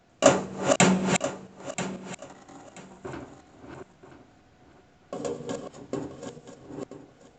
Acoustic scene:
kitchen